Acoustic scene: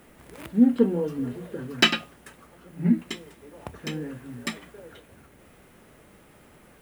restaurant